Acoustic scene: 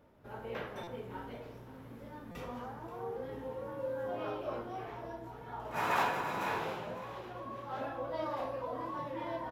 cafe